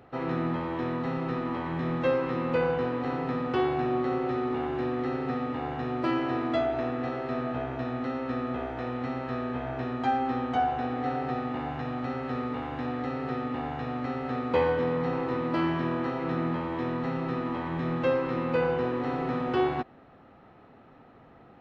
Awesome Emotional Piano
This is an piano song I made this morning...ON ACCIDENT! It was so awesome that I decided to put to other instruments like strings. It is just so emotional and, just for heads up, you might cry. I made it on Mix Craft.
awesome, dramatic, emotional, film, movie, piano, sad, strings, tear-jerking